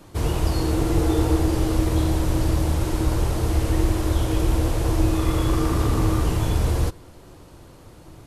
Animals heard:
Gray Catbird, unidentified bird